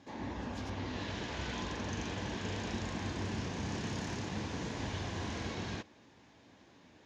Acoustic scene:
residential area